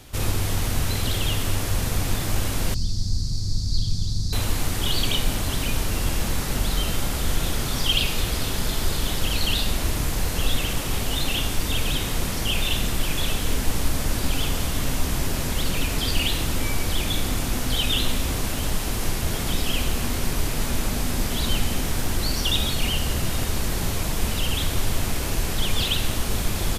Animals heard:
Ovenbird, Red-eyed Vireo